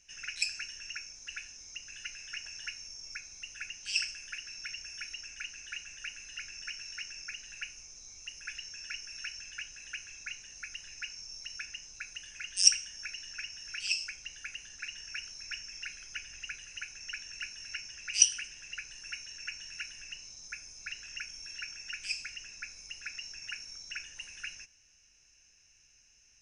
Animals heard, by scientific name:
Dendropsophus minutus, Leptodactylus podicipinus